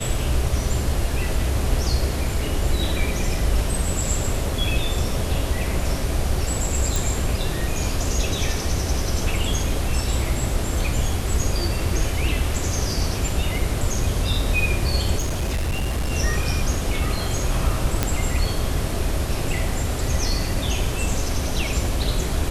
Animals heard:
Black-capped Chickadee, Gray Catbird